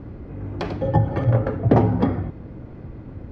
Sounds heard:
cutlery dishes, microwave